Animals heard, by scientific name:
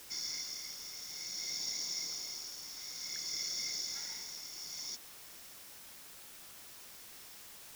Boana albopunctata